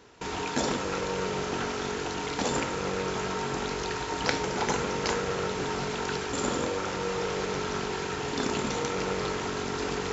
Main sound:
pump